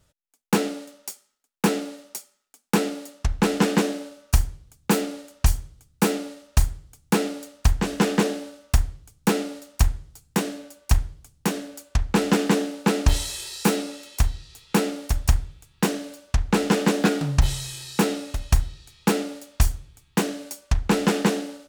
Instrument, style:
drum kit, rock